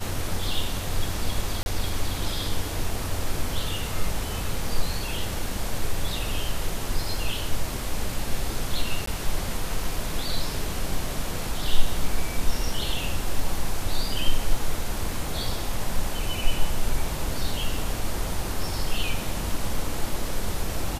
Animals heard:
Hermit Thrush, Ovenbird, Red-eyed Vireo